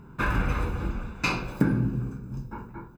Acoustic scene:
elevator